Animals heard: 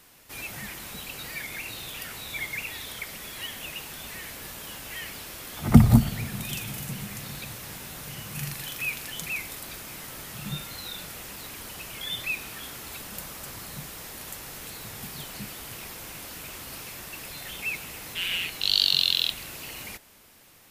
Common Bulbul, Yellow-breasted Apalis